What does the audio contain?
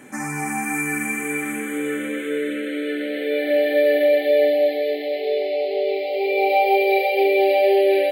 Another soundscape created in MetaSynth.